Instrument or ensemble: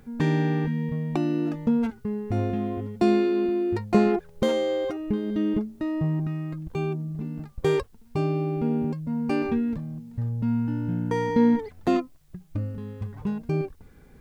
acoustic guitar